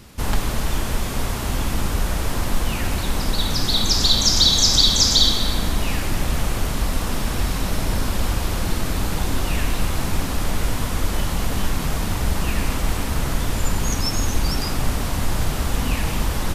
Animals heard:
Brown Creeper, Dark-eyed Junco, Ovenbird, Veery